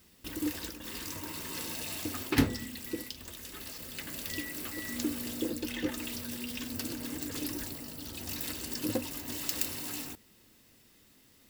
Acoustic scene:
kitchen